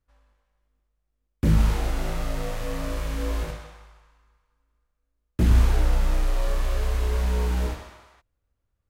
Growling Synth
The booms/growls/roars, what ever you like to call them, in this file goes from C to C in case you want it to be key spesific.
sfx, synth, Monster, growl, roar, boom, sample